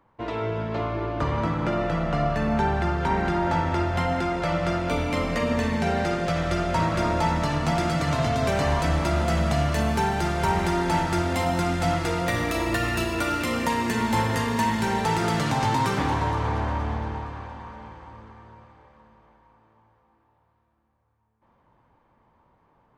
Eerie Piano Intro & Buildup (Without Rev-Crash)
but without the reverse crash for a more smooth ending.
spooky, intro, scary, sound, piano, eerie, buildup, mystical, creepy, moody, custom, melodic